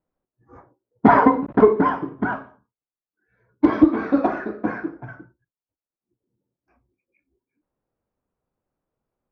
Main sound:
cough